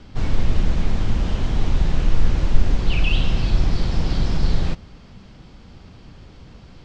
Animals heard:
Ovenbird, Red-eyed Vireo